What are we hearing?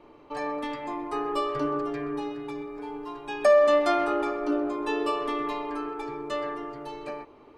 A little creepy ambiance bed I made for a DnD game, this is a moon guitar gently plucking around a d minor scale, with a few harmonic exceptions here and there!
background, minor, ambience, creepy